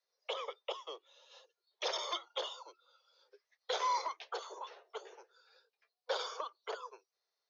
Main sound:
cough